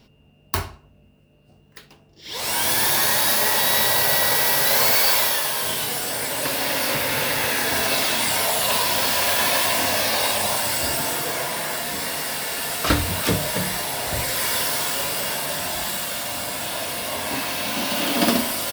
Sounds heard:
door open close, light switch, vacuum cleaner